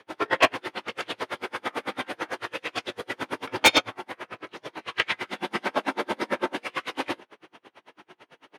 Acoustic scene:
kitchen